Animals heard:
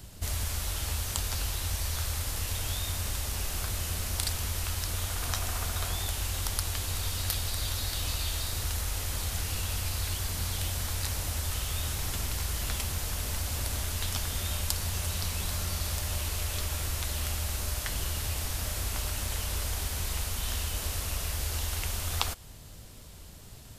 Downy Woodpecker, Ovenbird, Red-eyed Vireo, Yellow-bellied Flycatcher